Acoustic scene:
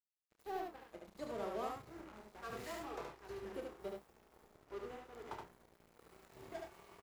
restaurant